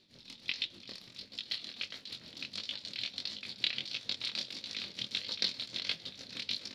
Water form shower/Agua de la regadera